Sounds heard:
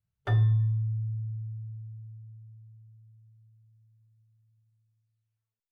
keyboard (musical), musical instrument, music